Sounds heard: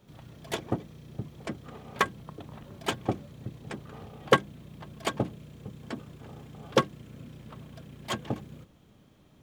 mechanisms, car, motor vehicle (road), vehicle